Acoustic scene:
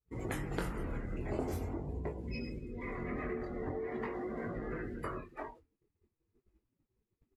elevator